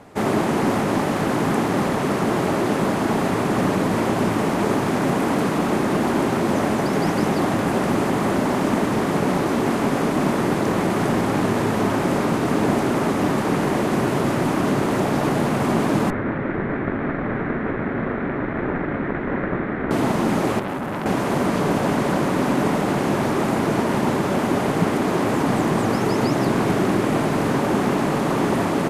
the sound of rushing rapids in a medium-size river
ambience, ambient, birds, field-recording, nature, rapids, river, stream, water